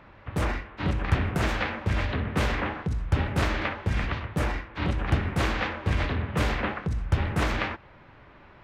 Oil Can't Loop
BPM, Drum, Loop, hop